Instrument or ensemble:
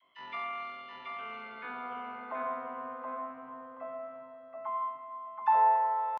solo piano